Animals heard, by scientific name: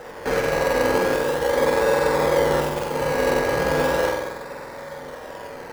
Poecilimon chopardi